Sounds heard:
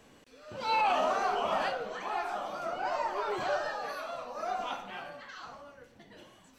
crowd, human group actions